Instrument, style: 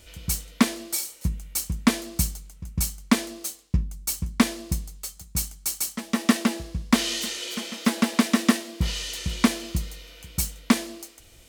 drum kit, rock